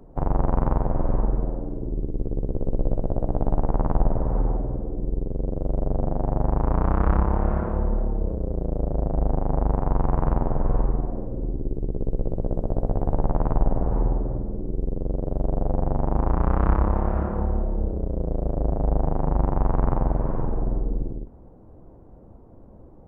Modular sample nº1